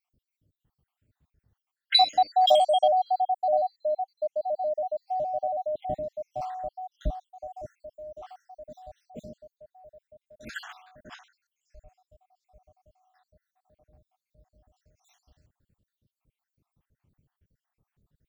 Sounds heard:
bell ringing, door open close, footsteps